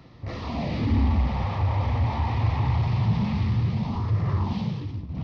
FTZ GC 121 SSFullTurbo
Sounds of bigger and smaller spaceships and other sounds very common in airless Space.
How I made them:
Rubbing different things on different surfaces in front of 2 x AKG S1000, then processing them with the free Kjearhus plugins and some guitaramp simulators.
Phaser, Warp